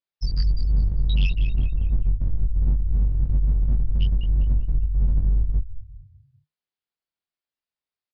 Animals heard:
Canada Warbler, Red-eyed Vireo